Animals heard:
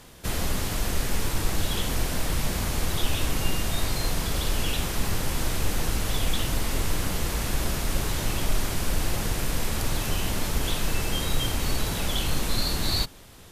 Black-throated Blue Warbler, Hermit Thrush, Red-eyed Vireo